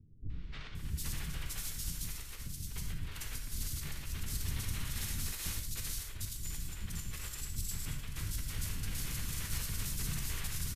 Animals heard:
Golden-crowned Kinglet